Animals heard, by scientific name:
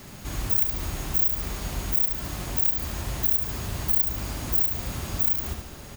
Pterolepis spoliata